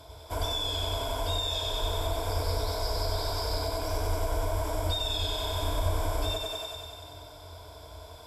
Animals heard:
Blue Jay, Common Yellowthroat